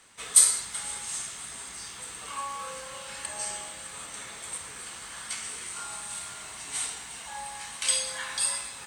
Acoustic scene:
cafe